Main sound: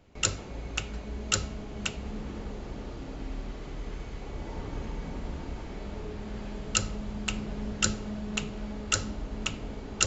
valve